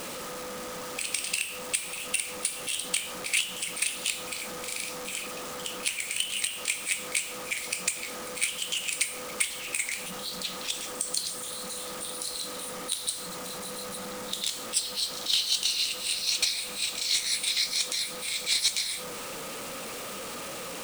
sound4-2shells
This sound was created by two shells.
The one has got sharp textures, the other one smooth surface. I rub them together to make this sound.
Hope it'll be useful.
creative, rub, sea, shells, sound, two